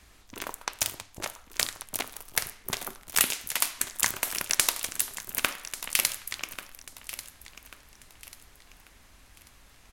Sonic Snap Sint-Laurens
Field recordings from Sint-Laurens school in Sint-Kruis-Winkel (Belgium) and its surroundings, made by the students of 3th and 4th grade.
Sonic, Snap, Sint-Laurens, Belgium, Ghent, Sint-Kruis-Winkel